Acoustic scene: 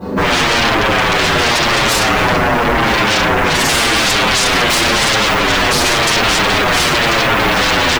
crowded indoor